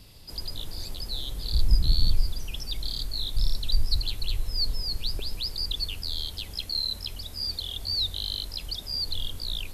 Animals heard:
Eurasian Skylark